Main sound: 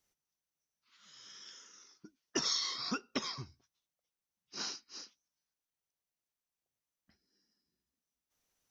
cough